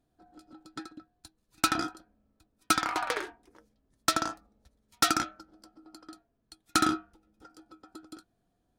En Drink Dropping
Dropping an Energy Drink can. Could be a soda can too.
can, pop, metal, ting, energy-drink, drop, soda, twang, aluminum